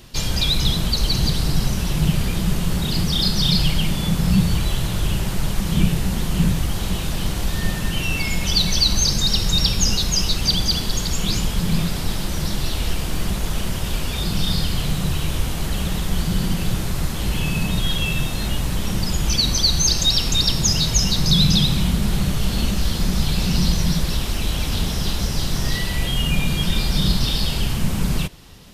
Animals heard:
Hermit Thrush, Indigo Bunting, Mourning Warbler, Ovenbird, Red-eyed Vireo